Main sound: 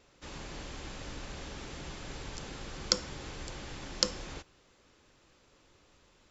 valve